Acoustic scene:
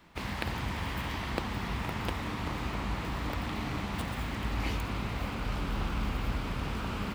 street